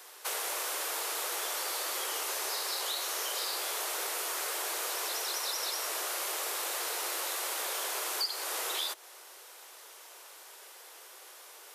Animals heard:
Dusky Flycatcher, Fox Sparrow, MacGillivray's Warbler